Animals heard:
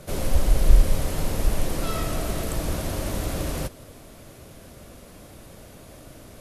Canada Goose